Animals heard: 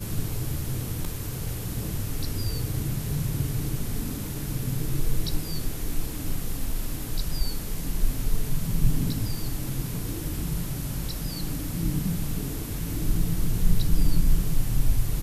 Rock Wren